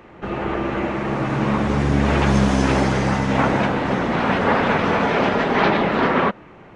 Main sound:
airplane